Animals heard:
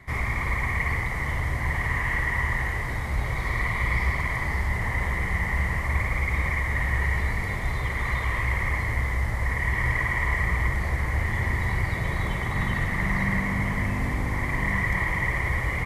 Veery